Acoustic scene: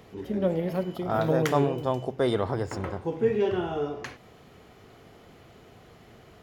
restaurant